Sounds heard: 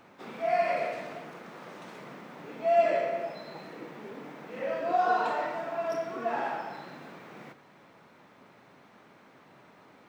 yell, shout, human voice